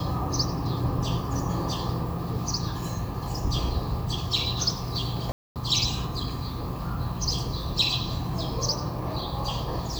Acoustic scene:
residential area